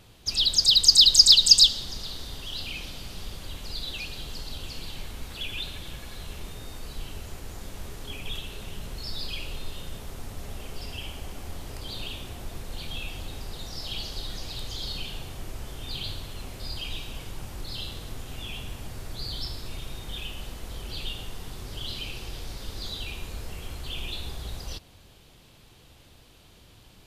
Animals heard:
Black-capped Chickadee, Ovenbird, Red-eyed Vireo, White-breasted Nuthatch